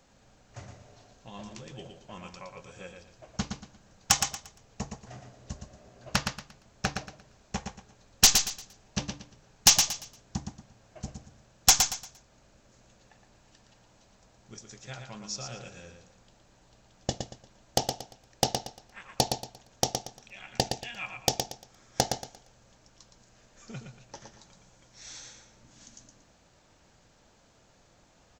2-liter Sprite bottle hitting the top and side of my head
Plastic 2-liter Sprite Bottle bonking my head in various places. Bottle cap is screwed on tightly and label is intact. Recorded indoors with my Sound Blaster Recon3Di internal microphone array via Audacity 2.0.6.
Audible narrations included between and as part of the following list of subclips.
0:00-0:12 - Bottom (harder end) of the bottle on the middle top of my head
0:12-0:27 - Bottom of the bottle against the side of my head above and behind my right ear
0:27-0:41 - Middle of the bottle (label) on the middle top of my head.
0:41-0:53 - Cap end against the middle top of my head.
2-liter, bonk, bottle, container, effect, hit, hollow, plastic, sprite, thud, thunk